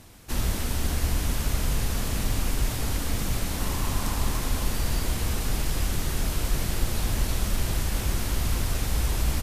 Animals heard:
Black-throated Green Warbler, Hairy Woodpecker